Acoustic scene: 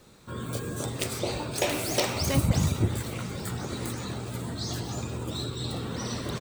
residential area